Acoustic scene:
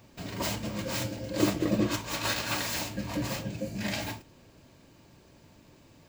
kitchen